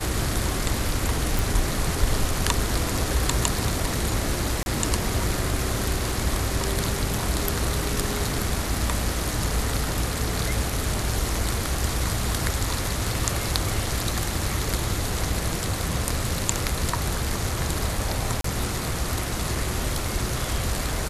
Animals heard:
Red-winged Blackbird